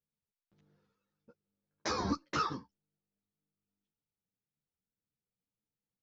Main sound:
cough